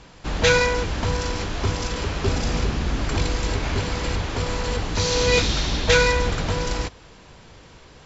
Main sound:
slide rail